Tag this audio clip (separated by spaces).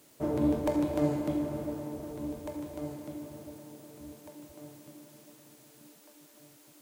electronic ambience deep Room ambient machine sci-fi soundscape futuristic hover pad energy spaceship bridge space atmosphere rumble sound-design drone fx impulsion noise effect drive engine dark starship emergency background future